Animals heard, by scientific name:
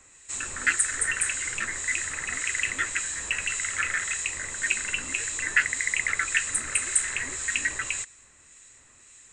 Boana bischoffi, Leptodactylus latrans, Sphaenorhynchus surdus